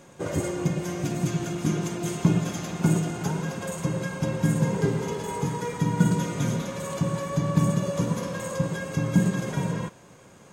Pakacaping Music 1 - Makassar, Indonesia
Traditional Arab-influenced Pakacaping music recorded in Makassar, Sulawesi (Celebes), Indonesia
akkelong, Arab, Asia, Bahasa, Bugis, Celebes, ethnic, ethno, field-recording, folk, harp, indigenous, Indonesia, instrument, islam, kacaping, lute, Makassar, music, pakacaping, Pakarena, port, singing, stringed, strings, Sulawesi, traders, traditional, vocals